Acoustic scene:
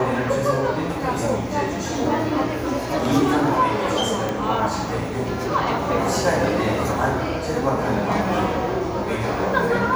crowded indoor